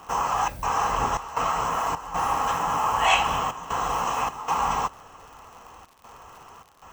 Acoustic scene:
park